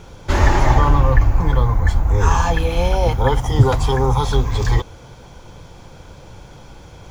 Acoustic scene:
car